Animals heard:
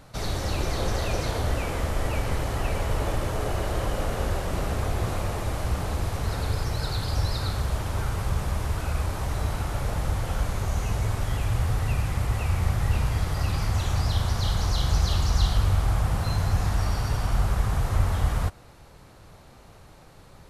American Crow, Common Yellowthroat, Eastern Towhee, Northern Cardinal, Ovenbird